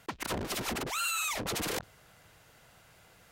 an angry synthesized dog and cat going at it.
TwEak the Mods